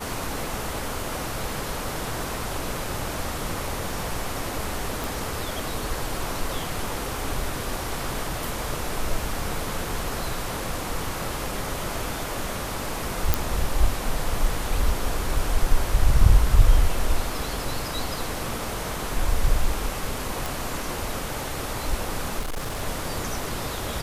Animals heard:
Fox Sparrow, MacGillivray's Warbler, Yellow-rumped Warbler